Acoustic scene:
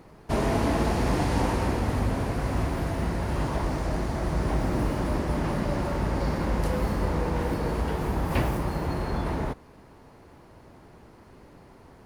subway station